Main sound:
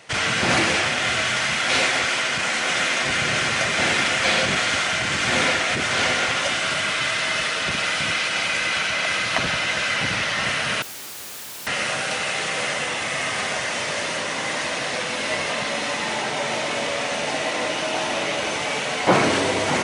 train